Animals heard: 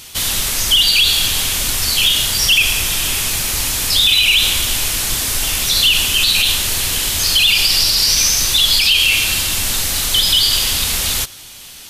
Black-throated Blue Warbler, Red-eyed Vireo